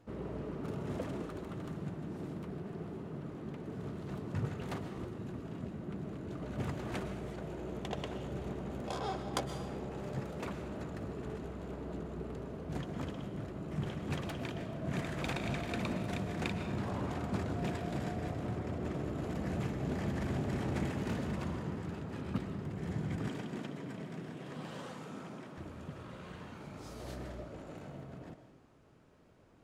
Ambiente - interior de vehiculo
inside a car in a raining day
MONO reccorded with Sennheiser 416